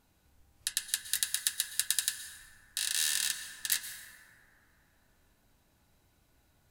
Bed Squeaking 01
A metal frame bed being leant on and sqeaking. Could be slowed down and modified to make cracking sounds.
bed, cracking, creaking, metal, squeak, squeaking